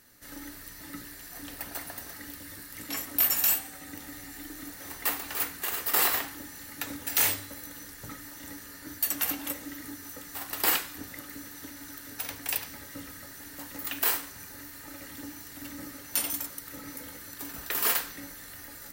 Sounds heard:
cutlery dishes, running water